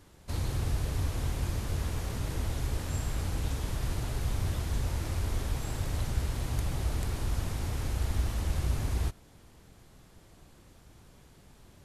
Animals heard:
unidentified bird